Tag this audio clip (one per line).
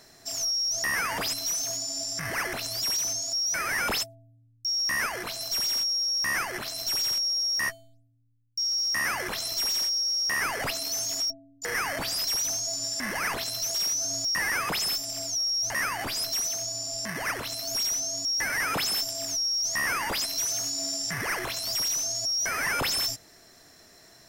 metalic
noise
synth